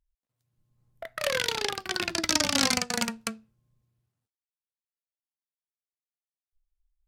Toy accordeon Tube
A dollar store rubber accordeon plastic toy
Rode ntg2